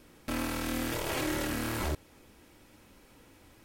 140 Sizemick Synth 01
bit, blazin, crushed, distort, gritar, guitar, synth, variety